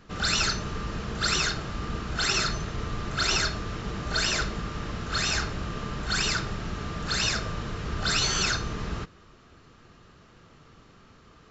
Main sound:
slide rail